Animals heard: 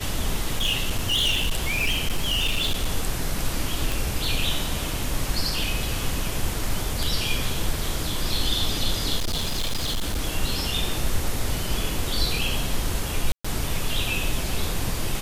Ovenbird, Red-eyed Vireo, Scarlet Tanager